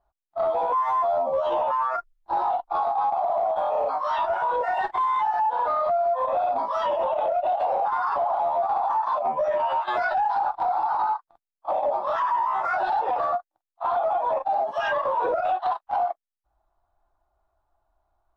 scream convolution chaos
The scream male_Thijs_loud_scream was processed in a home-made convolution-mixer (Max/MSP) where it was mixed with the convolution of it's own sound, but at different times. Pure chaos.
noise, chaos, processed, fx